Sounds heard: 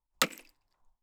hammer, tools